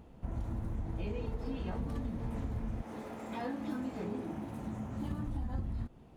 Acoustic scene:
bus